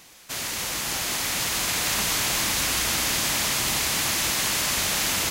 park waterfall tokyo2
A recording of a big waterfall at Sugiyama Park in Nakano, Tokyo.
background, city-park, cityscape, fountain, japan, park, waterfall